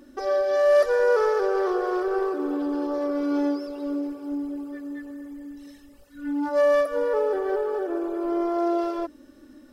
FLUTE intro
I play the flute with an applied echo. A short, melancholy melody could be used as an intro or outro.